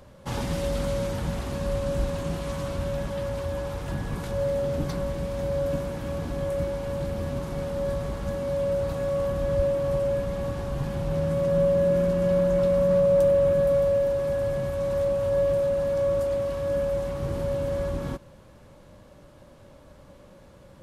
Tornado Sirens - Tulsa
Tornado sirens running on April 28, 2020 in Tulsa, Oklahoma. Recorded while standing under a carport. Started recording at the end of one cycle, some time passes and then multiple tornado sirens in succession begin to blare across the city.
disaster, nature, siren, storm, weather